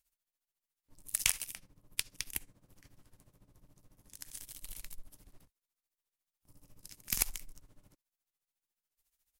MrM CeleryBreaking
Recorded celery snapping in wooden sauna for use as foley broken bones sound. Edited with Audacity. Recorded on shock-mounted Zoom H1 mic, record level 62, autogain OFF, Gain low.